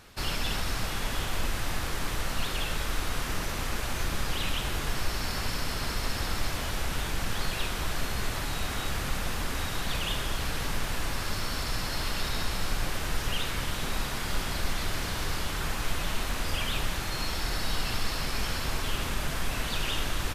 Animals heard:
Black-capped Chickadee, Pine Warbler, Red-eyed Vireo